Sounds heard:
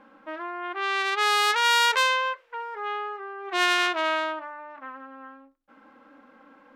trumpet, brass instrument, musical instrument, music